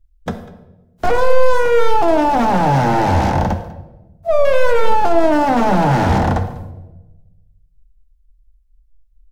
French Plastic Window Creaks (x5 Long // x5 Short).
Gear: AKG C411